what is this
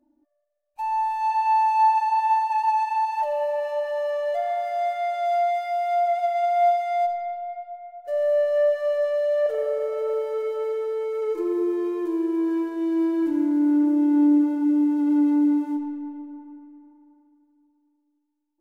synth flute
A synthesised flute sample - really an attempt to emulate the fantastic native flute samples by freesounder kerri. Of course these synth versions do not compare to kerri's beautiful sounds but do come quite close to a realistic flute sound. The hard parts were getting the vibrato right and mixing a realistic amount of the flute's characteristic " breathiness". From my Emulated instruments sample pack.